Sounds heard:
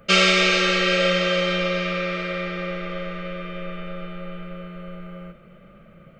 gong, percussion, musical instrument, music